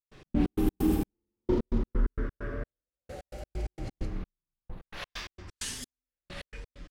grainy season cut
Asian percussion texture send through a grain twister constructed with Reaktor 5 - the result send through a multi tap delay which was recorded as an Audio file and reversed and then added to the original grains.